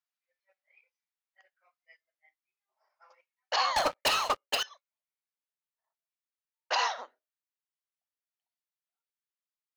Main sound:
cough